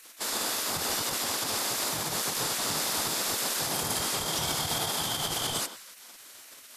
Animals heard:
Cedar Waxwing, Gray Catbird